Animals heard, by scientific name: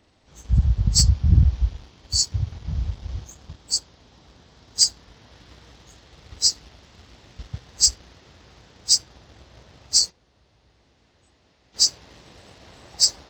Eupholidoptera schmidti